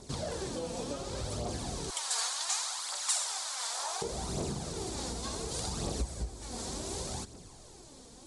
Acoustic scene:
restaurant